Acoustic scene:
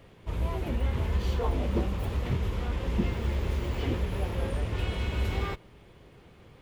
bus